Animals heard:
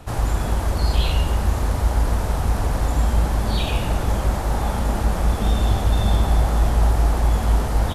Blue Jay, Red-eyed Vireo